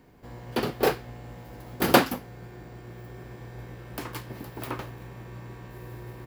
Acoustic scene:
kitchen